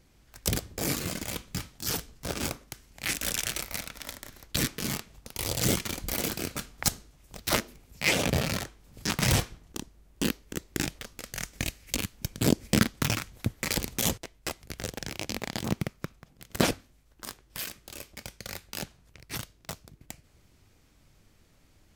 Tearing T-Shirt Cloth
My hands vs a shirt.
Result of this recording session:
Recorded with Zoom H2. Edited with Audacity.
cloth, clothes, clothing, destroying, destruction, junk, material, recycling, synthetic, tear, tearing, trash